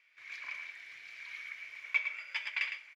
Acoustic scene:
kitchen